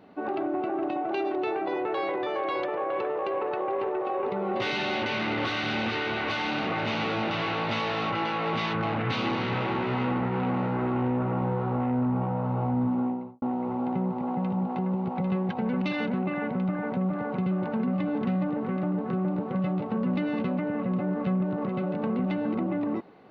Ділея багато не буває мp3
This is experimental electric-guitar song, with using guitar pedals: delay (to much delay)and overdrive. Made record through guitar rig plugin in Cubase
Echo, Electric, Reverb, atmospheric, chords, cinematic, delay, distorted, distortion, experimental, fuzz, gloomy, guitar, melodic, noise, open-chords, overdrive, power-chord, psychedelic, rock, solo